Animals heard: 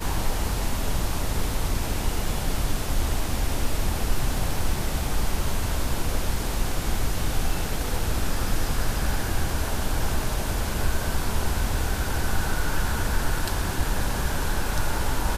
Hermit Thrush, Yellow-rumped Warbler